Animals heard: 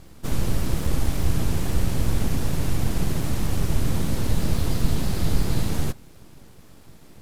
Ovenbird